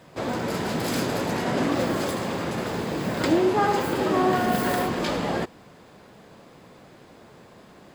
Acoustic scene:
crowded indoor